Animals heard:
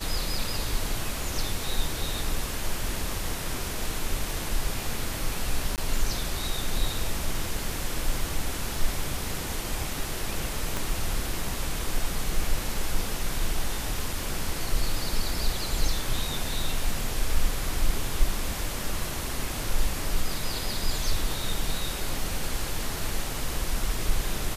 Mountain Chickadee, Yellow-rumped Warbler